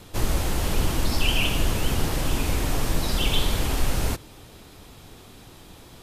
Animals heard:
Red-eyed Vireo